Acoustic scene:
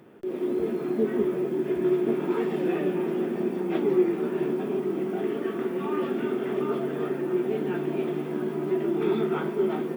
park